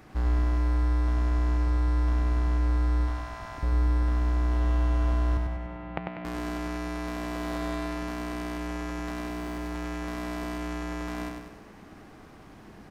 Phone transducer suction cup thing on various places on an alarm clock radio, speakers, desk lamp bulb housing, power plug, etc. Recordings taken while blinking, not blinking, changing radio station, flipping lamp on and off, etc.
magnetic, transducer, buzz, electro, hum, electricity